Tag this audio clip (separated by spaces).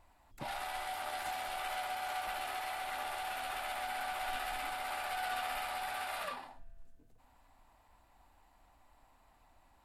winch electric actuator